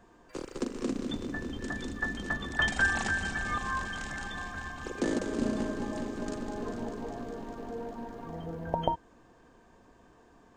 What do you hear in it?
Crazed and confused collection of sounds and noises to indicate confusion/dream sequence/desperation/madness. Some thematic linkage to Dark Ice Chords and Dark Piano